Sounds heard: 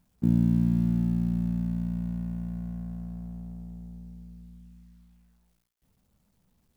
bass guitar, guitar, plucked string instrument, musical instrument, music